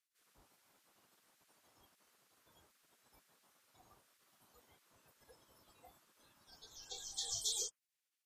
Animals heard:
Ovenbird